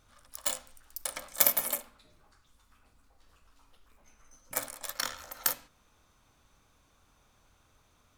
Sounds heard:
coin (dropping), domestic sounds and home sounds